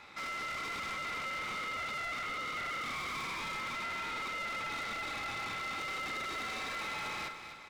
This is the sound of a multi-tracked circuit bent toy piano.
Listen. Download. Enjoy.